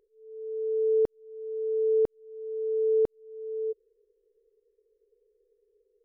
CHAMBON Candice 2014 2015 Alarm
HOW I DID IT?
generate a wistle sound (sinus) at 440hz, 0,8 dB, 1 sec
apply effects : Fade in, Repeat x3
HOW CAN I DESCRIBE IT? (French)----------------------
// Typologie (Cf. Pierre Schaeffer) :
N + X’
// Morphologie (Cf. Pierre Schaeffer) :
1- Masse: son cannelé
2- Timbre harmonique: terne
3- Grain: lisse
4- Allure: simple
5- Dynamique : attaque douce
6- Profil mélodique: pas d’hauteur différente
7- Profil de masse
Site : une seule hauteur de son
Calibre : pas de filtrage ni équalisation
alarm, alert, Stressful, warning